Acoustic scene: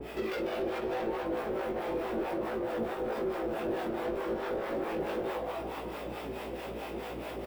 park